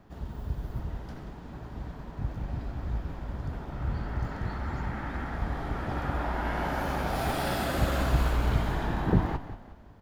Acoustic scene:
residential area